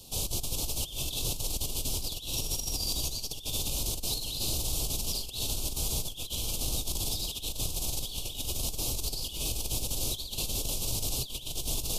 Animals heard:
Black-throated Green Warbler, Red-eyed Vireo